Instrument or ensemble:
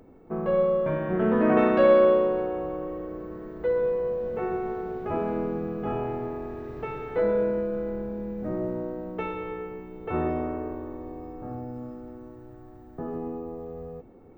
solo piano